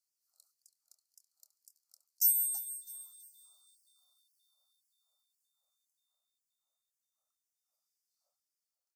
Kitchen Timer — Done!
Six or so ticks, then a single Ding! as the timer goes off. Timer removed from an Infra Chef halogen oven during repair.
Recorded with "Voice Notes" on an iPhone and edited with "Amadeus Pro" on a Mac, but don't hate it for that.
bell, ding, field-recording, kitchen, timer